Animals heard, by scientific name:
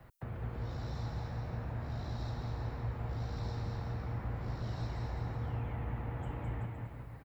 Neotibicen robinsonianus